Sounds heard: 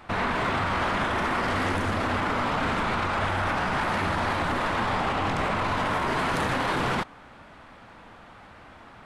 traffic noise and roadway noise, motor vehicle (road), vehicle